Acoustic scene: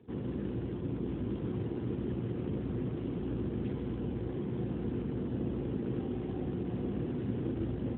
subway